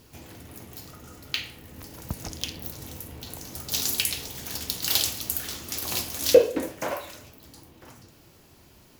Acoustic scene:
restroom